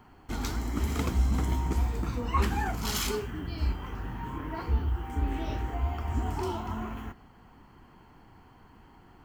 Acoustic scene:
park